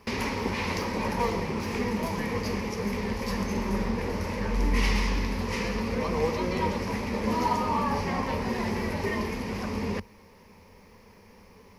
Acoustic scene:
crowded indoor